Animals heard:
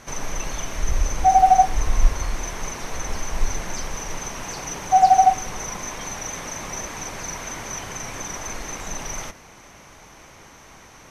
Tropical Boubou